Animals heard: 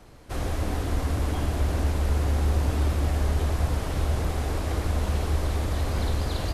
Ovenbird